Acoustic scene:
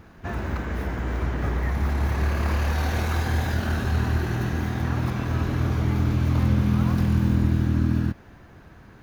street